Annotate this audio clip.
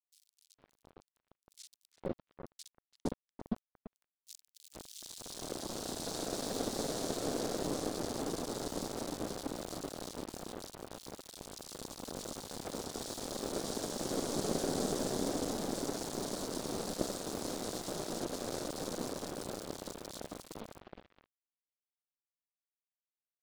Ocean waves washing up on a Rocky California beach.